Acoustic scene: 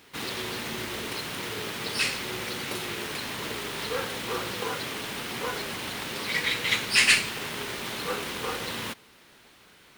park